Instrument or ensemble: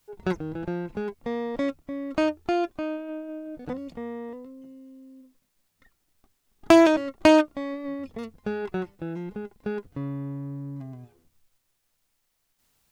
acoustic guitar